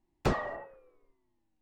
Ricochet metal4
pow, wood, metal, bang, ting, gun, ping, snap, ricochet, shoot, crack